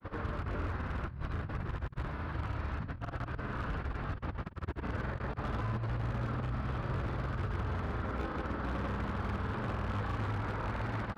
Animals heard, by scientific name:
Cicadatra atra